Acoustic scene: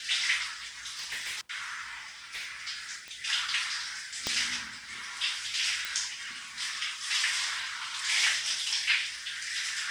restroom